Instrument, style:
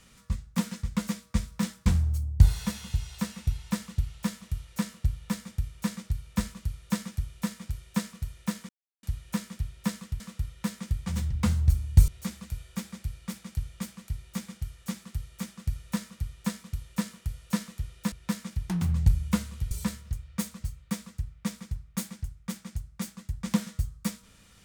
drum kit, country